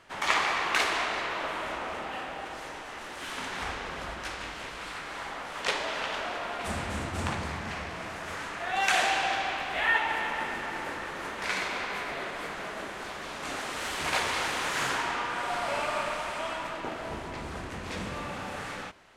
Hockey game behind goal wide 2
Empty hockey stadium where a few locals play a regular game.
skating, players, Ice, shouting, hockey, stick, cracking, man